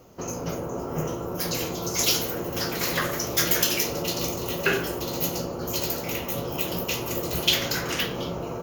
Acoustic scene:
restroom